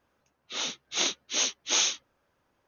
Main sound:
sniff